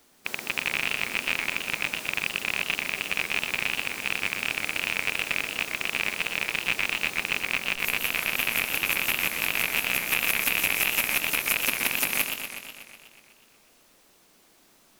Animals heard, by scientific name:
Gomphocerus sibiricus